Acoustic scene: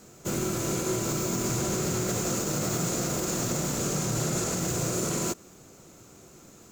elevator